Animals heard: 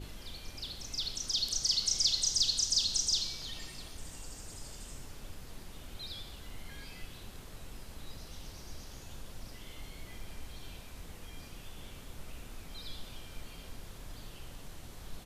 Black-throated Blue Warbler, Blue Jay, Blue-headed Vireo, Ovenbird, Red-eyed Vireo, Tennessee Warbler, Wood Thrush